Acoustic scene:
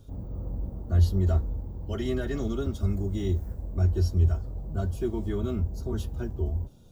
car